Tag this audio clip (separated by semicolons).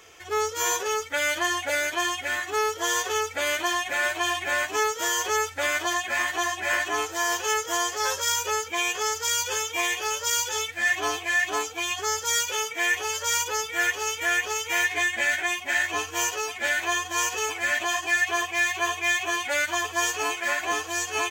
Music; small; melody; composing